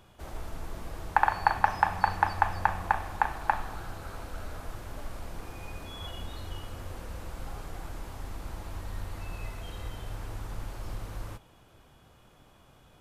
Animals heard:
Hermit Thrush, Pine Warbler, Yellow-bellied Sapsucker